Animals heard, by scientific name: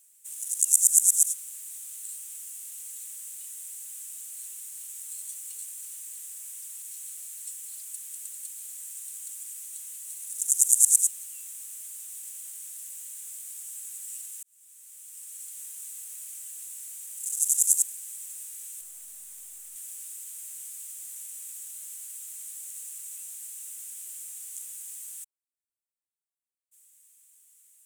Pseudochorthippus parallelus